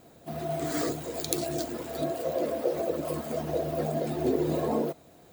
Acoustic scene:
elevator